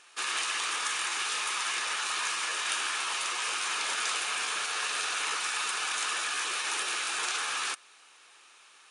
COLIN Nina 2014 2015 raining
I recorded this sound of 00:08 seconds with my camera. I took the sound of the rain from outside. I separated the sound from the video. After that, I copied the sound two times, then I put one on the right channel and the other on the left channel. And I mixed it together.
I used different effects to make the sound intense:
Noise reduction
Tempo: -10
Adjustable fade : linear out
Reflection
Normalize
//Typologie de Schaeffer:
X- Continu complexe & V’ Impulsion variée
//Morphologie de Schaeffer:
Masse: son cannelé
Timbre harmonique: éclatant
Grain: de frottement - rugueux
Allure: absence de vibrato
Dynamique: attaque abrupte
Profil mélodique:variation serpentine
Variation serpentine
Calibre: presence de filtrage